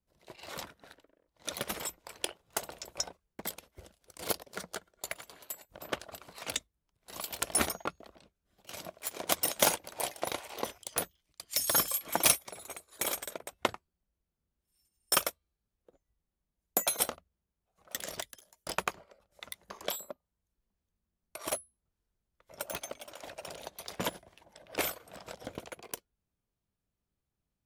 searching a toolbox. Plastic box with metallic and plastic tools. Mic: Neumann KM 185 Supercardioid, Zoom F8 recorder